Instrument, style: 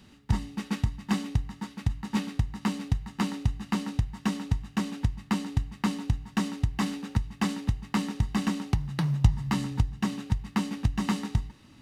drum kit, country